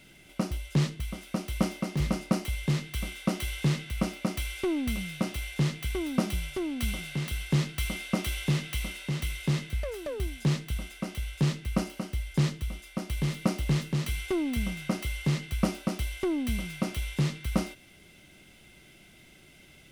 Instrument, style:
drum kit, afrocuban